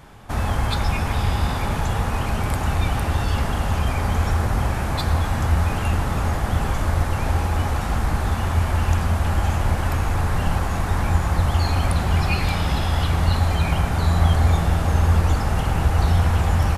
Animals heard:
American Robin, Red-winged Blackbird